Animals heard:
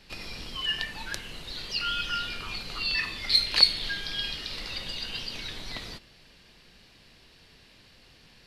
Iiwi